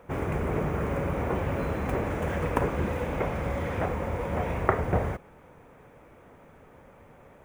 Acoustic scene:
subway station